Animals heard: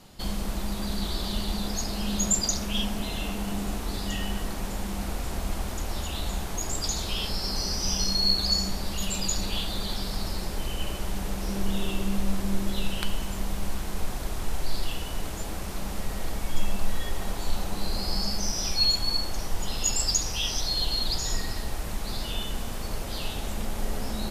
Black-capped Chickadee, Black-throated Green Warbler, Blue Jay, Hermit Thrush, Red-eyed Vireo, Yellow-rumped Warbler